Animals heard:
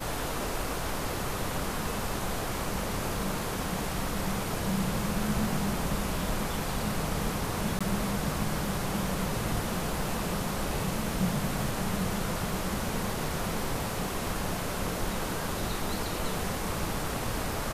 Red-breasted Nuthatch